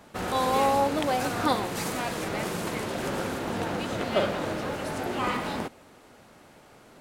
15-1-pedestrian zone
Quiet pedestrian zone. People walking, Prague.
zone, prague, calm, pedestrian